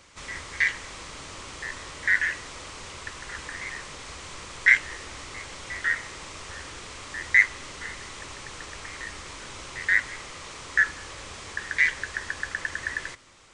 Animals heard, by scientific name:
Boana bischoffi